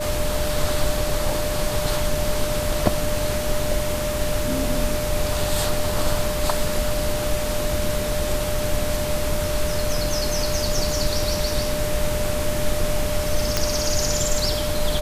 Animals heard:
Nashville Warbler, Northern Parula, Ovenbird